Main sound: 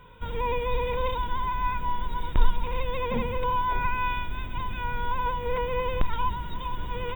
mosquito